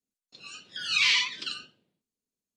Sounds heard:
squeak